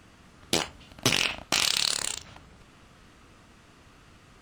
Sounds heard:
fart